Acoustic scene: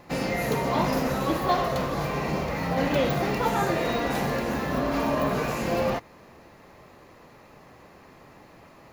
crowded indoor